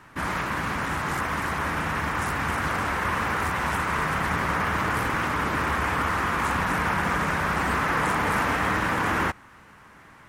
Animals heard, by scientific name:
Chorthippus brunneus